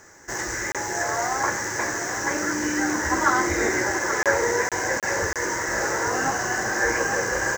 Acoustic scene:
subway